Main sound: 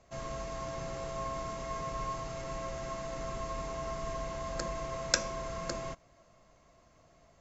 valve